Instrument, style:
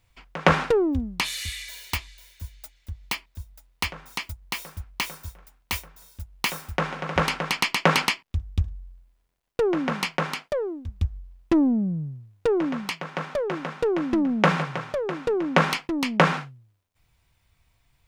drum kit, reggae